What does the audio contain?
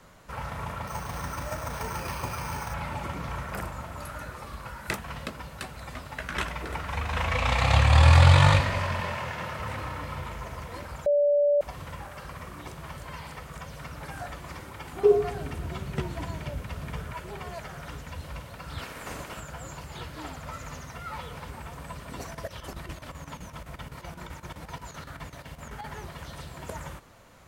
An early autumn morning in a settlement of Roma gypsies the Transsylvanian village of Țichindeal/Romania, basically just two mud roads with about 50 or so hovels in various states of disrepair.
The recorder is standing in the middle of the settlement, people are going about their business, some chickens can be heard. In the background, someone is harvesting walnuts by chaining a tractor to a tree and yanking at it.
Recorded with a Rode NT-SF1 and matrixed to stereo.